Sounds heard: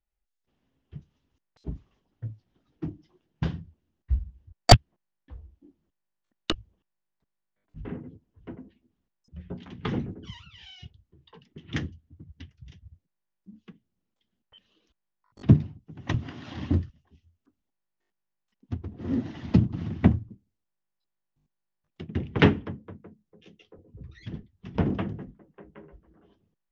footsteps, wardrobe drawer open close